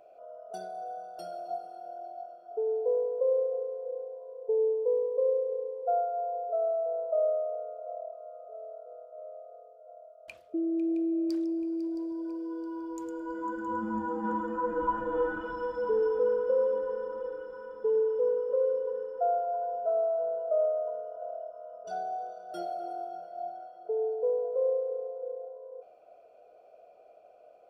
Wicked and mysterious music
Music I made in GarageBand to Victors Crypt but you can use it to whatever :)
I thinks it suits very good to suspence, something very mysterious, spooky. Hope you like it!
drama, intro, delusion, ghost, frightful, suspense, fearful, hell, macabre, anxious, creepy, phantom, Eerie, thrill, scary, dramatic, fear, terrifying, horror, haunted, sinister, bogey, background-sound, nightmare, Gothic, terror, spooky